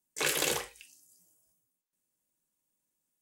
dripping water in to a bucket. Recorded with a stereo microphone.